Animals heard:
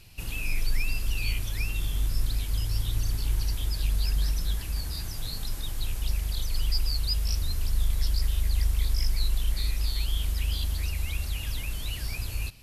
Eurasian Skylark, Red-billed Leiothrix